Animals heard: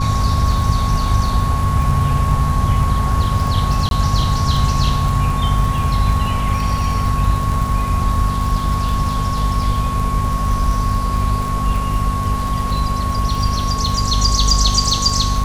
Eastern Towhee, Gray Catbird, Ovenbird